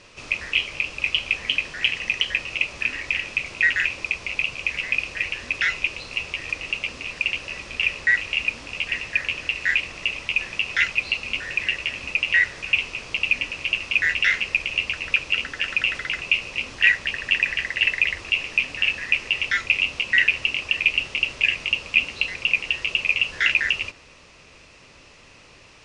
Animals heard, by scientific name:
Boana bischoffi, Boana leptolineata, Leptodactylus latrans, Sphaenorhynchus surdus